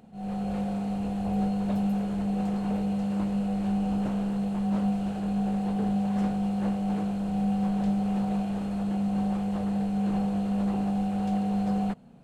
Engine of concrete mixer
Sound of running concrete mixer.
electric, engine, machine, motor